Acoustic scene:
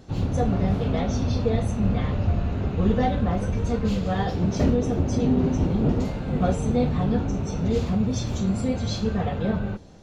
bus